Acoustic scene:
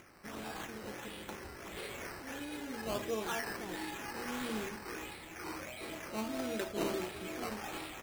restaurant